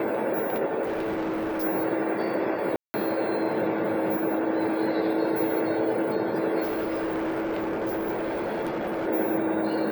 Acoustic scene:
bus